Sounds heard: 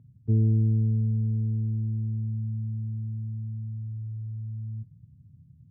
bass guitar, guitar, plucked string instrument, musical instrument, music